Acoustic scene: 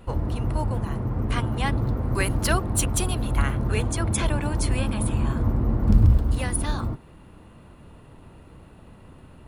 car